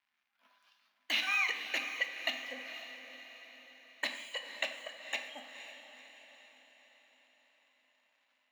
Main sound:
cough